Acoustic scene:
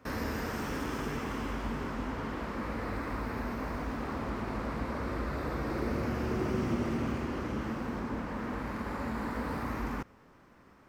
street